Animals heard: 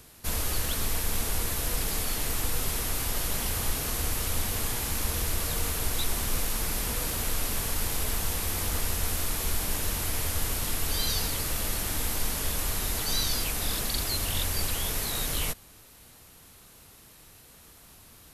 Eurasian Skylark, Hawaii Amakihi